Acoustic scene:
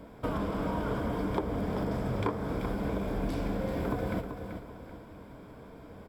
subway station